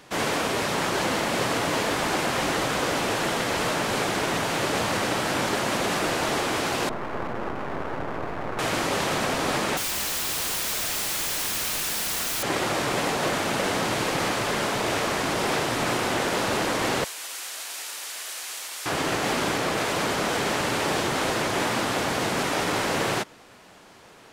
weir CU2
mono recording close up of water thundering down a weir.
from the top of the weir - recorded with a sennheiser ME66 onto a Tascam DR40
river, water, field-recording, weir